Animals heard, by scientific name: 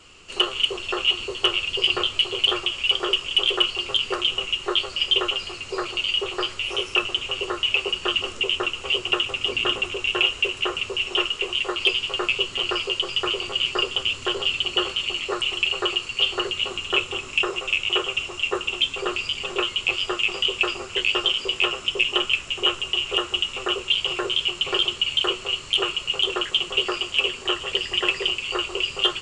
Boana bischoffi, Boana faber, Dendropsophus minutus, Elachistocleis bicolor, Sphaenorhynchus surdus